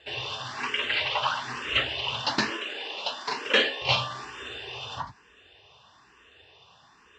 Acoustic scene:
kitchen